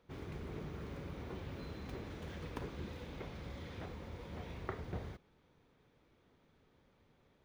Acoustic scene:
subway station